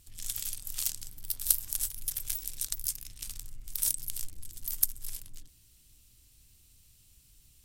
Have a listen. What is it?
microfone condensador, cardióide/ fonte do som: pessoa mexendo o braço com pulseiras.